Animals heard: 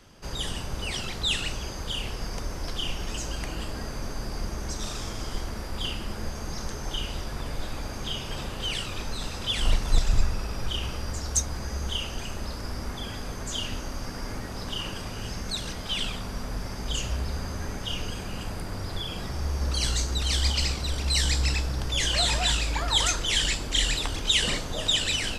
Boat-billed Flycatcher